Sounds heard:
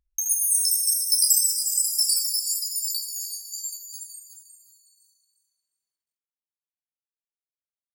chime, bell